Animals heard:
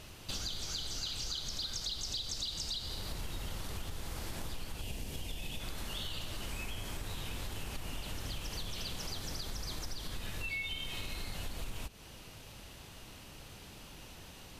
American Crow, Ovenbird, Red-eyed Vireo, Scarlet Tanager, Wood Thrush